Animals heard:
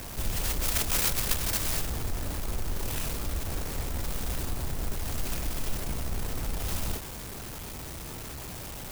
Black-throated Green Warbler, Eastern Wood pewee, Red-eyed Vireo